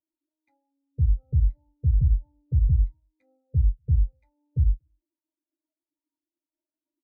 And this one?
One more beat with piano by Decent.
Hip-Hop, kick, decent, beat, music, drum, piano, rap